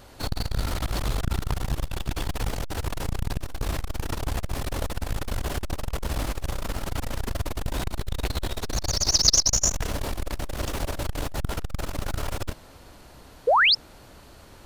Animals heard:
American Crow, American Robin, Black-throated Blue Warbler, Ovenbird